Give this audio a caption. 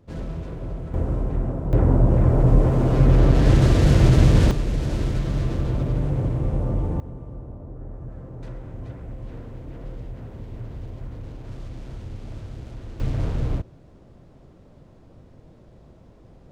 Dark Dramatic Scandinavian Atmo Background
Ambient, Atmo, Atmosphere, Background, Cinematic, Dark, Dramatic, Drone, Eery, Film, Ghost, Ghostly, Hill, Hit, Horror, Mood, Movie, Scandinavian, Scary, Sound, Sound-Design, Spoky, Thriller